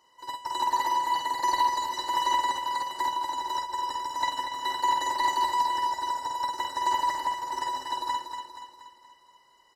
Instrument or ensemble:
dan tranh